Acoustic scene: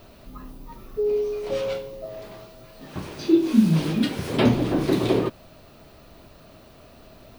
elevator